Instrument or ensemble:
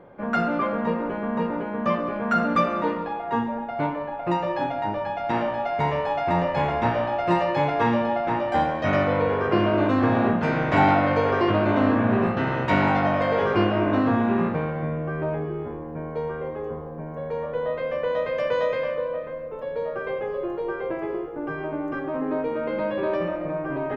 solo piano